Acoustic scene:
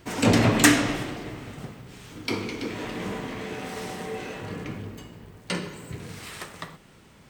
elevator